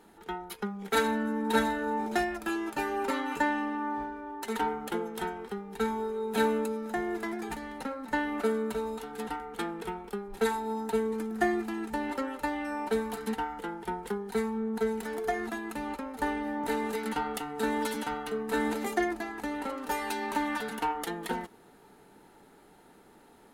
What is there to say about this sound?
balalaika-esque
me playing a small antique 14-string guitar tuned dadgad to make it sound like an ethnic instrument.